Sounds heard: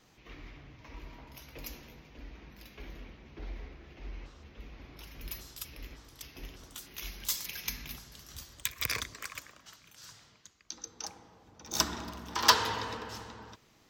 door open close, footsteps, keychain